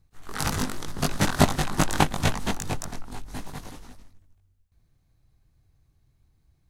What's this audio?
shake snack
shaking of closed chips bag, Recorded w/ m-audio NOVA condenser microphone.
bag, chips, doritos, envoltura, papas, shake, snack